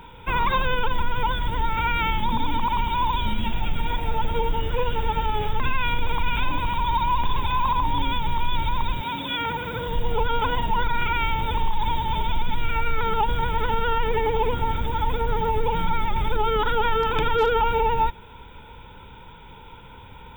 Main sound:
mosquito